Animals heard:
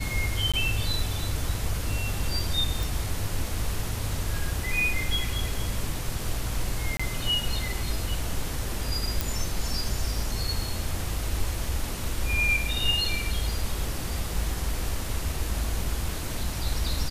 Black-throated Green Warbler, Hermit Thrush, Ovenbird